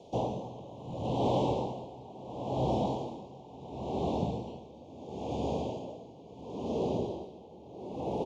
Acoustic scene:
street